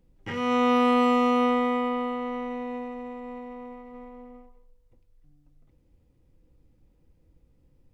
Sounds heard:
bowed string instrument, musical instrument, music